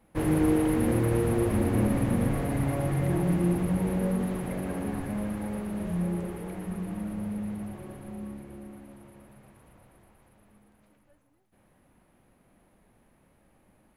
Recorded during Musical Fountains Show at Versailles palace (by night).
Music playing in background.